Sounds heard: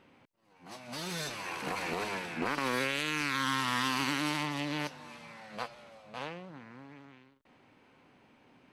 motorcycle, motor vehicle (road), vehicle